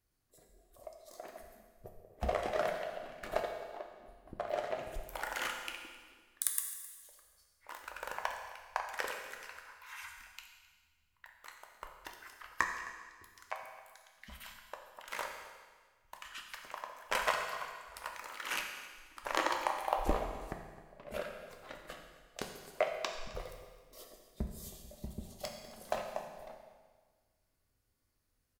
This sound was recorded with a Behringer B-1. It is a box of letter stamps being opened. The release of the muffled sound is quite nice.